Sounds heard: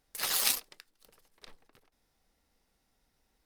tearing